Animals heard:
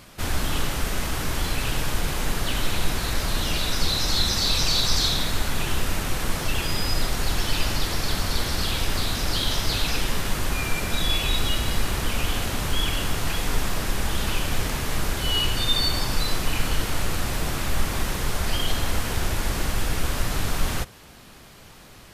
Blue-headed Vireo, Hermit Thrush, Ovenbird, Red-eyed Vireo